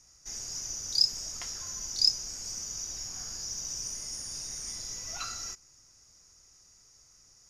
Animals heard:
Mealy Parrot, Rufous-fronted Antthrush, unidentified bird